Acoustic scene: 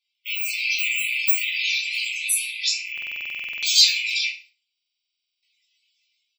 restroom